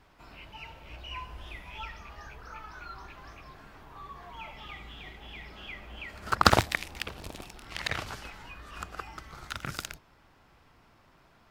Tree bark crackle and snap gore
Tree bark being broken and crushed. Good for gore effects.